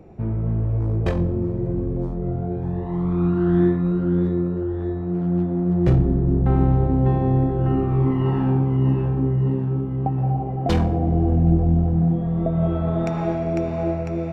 "Aurora" Loop
Synths:Ableton live,Silenth1,kontakt,masive.
ambiance, ambience, ambient, atmosphere, dark, electronic, loop, music, original, sounds, soundscape, synth